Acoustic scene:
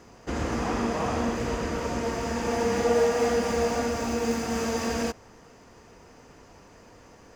subway station